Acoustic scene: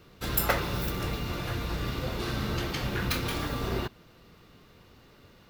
restaurant